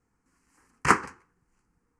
Dropping Books
Dropping, Floor